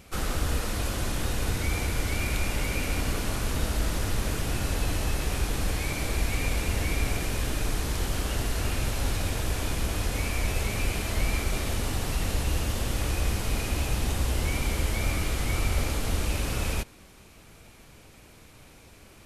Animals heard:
Tufted Titmouse